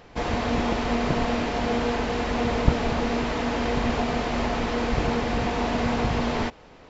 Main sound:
fan